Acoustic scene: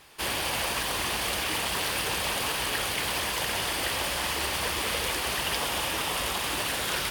park